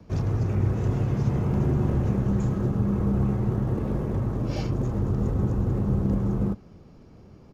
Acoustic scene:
car